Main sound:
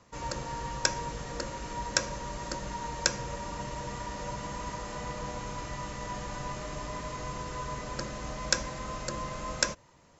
valve